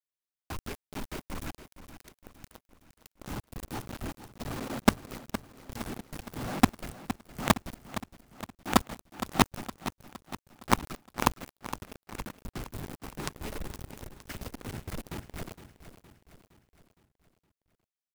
touching a scissors
perception, contact-mic, ambient